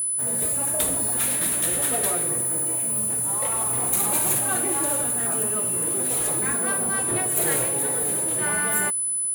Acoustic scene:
cafe